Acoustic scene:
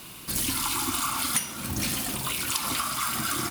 kitchen